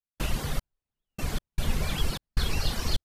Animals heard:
Ovenbird, Red-eyed Vireo, Scarlet Tanager